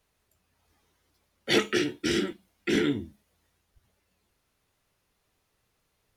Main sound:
throat clearing